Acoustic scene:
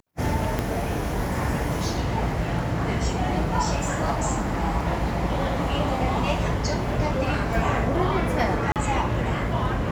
subway station